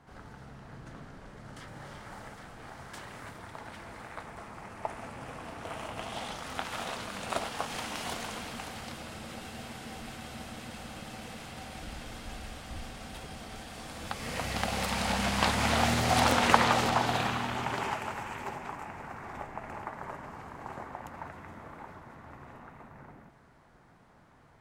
08 hn carupgravel2
Van pulls up on gravel, stops, drives off. Wet gravel.